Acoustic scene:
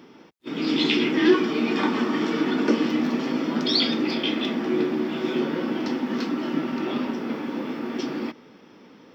park